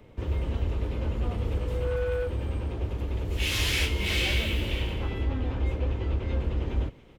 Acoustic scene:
bus